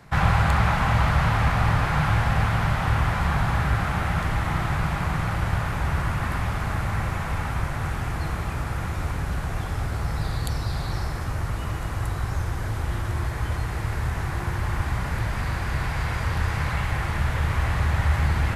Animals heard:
Common Yellowthroat